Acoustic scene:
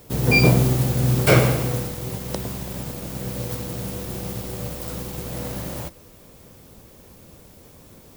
elevator